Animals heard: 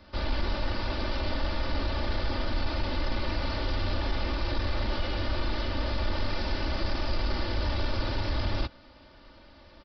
Orange-crowned Warbler, Steller's Jay